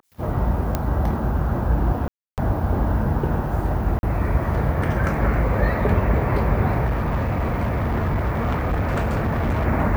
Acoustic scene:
residential area